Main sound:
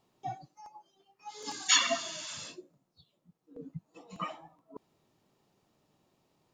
sniff